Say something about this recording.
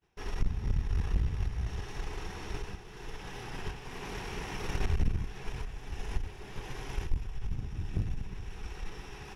Large droning sound, from a water filtration system.
drone, industrial, machinery